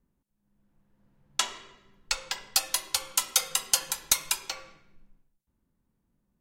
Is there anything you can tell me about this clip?
Geology Stones and Bars
This recording is of a stone ringing against the bars holding up the banister of a spiral staircase in the geology library at Stanford University
aip09, bar, hit, ring, stairs, stanford, stanford-university, stone, strike